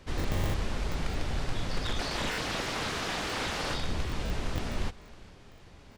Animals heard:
Ovenbird